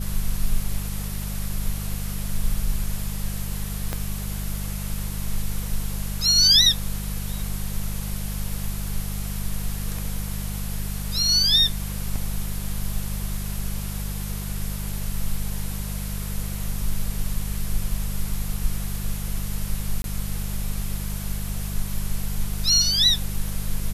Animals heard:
Hawaii Amakihi